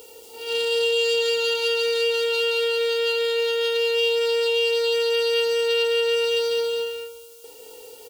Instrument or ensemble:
viola